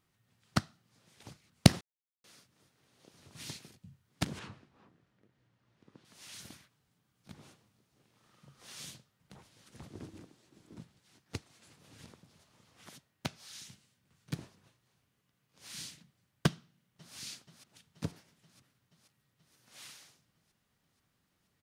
Leather Couch Foley
Recording of a pillow wrapped in a leather jacket
Couch, Foley, Leather, Move, Sit